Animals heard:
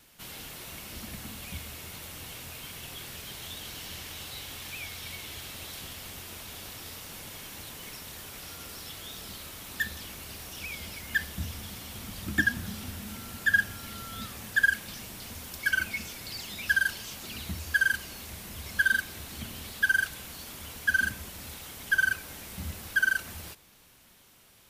Red-fronted Tinkerbird